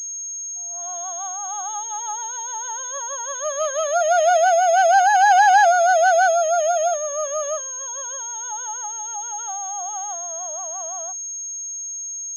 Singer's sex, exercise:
female, scales